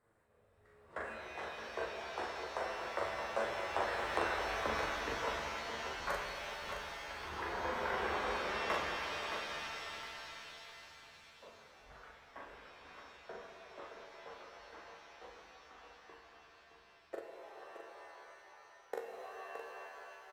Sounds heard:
footsteps, light switch, window open close